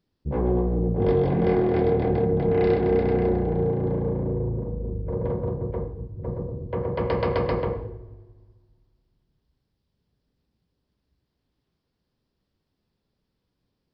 hinge slow motion
a recording of my squeaky studio door, time-stretched.
Elation KM201-> TC SK48-> dsp.
squeaky, dsp, low, time-stretching, hinges, squeak, time-stretched, slow, hinge, slow-motion, motion